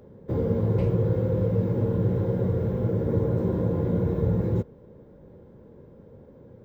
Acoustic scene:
car